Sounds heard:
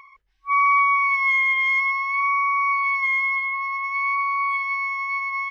wind instrument and woodwind instrument, musical instrument, music